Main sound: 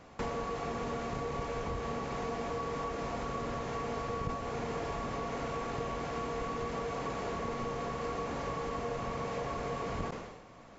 fan